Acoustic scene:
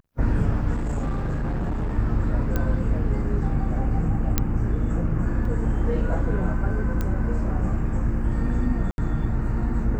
bus